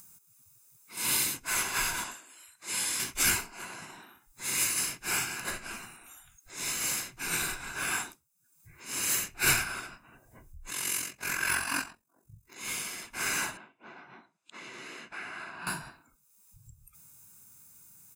Female Heavy Breathing - In Pain
A recording of a woman breathing hard, as if she is in a great deal of pain.